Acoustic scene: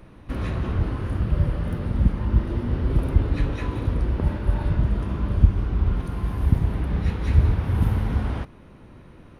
street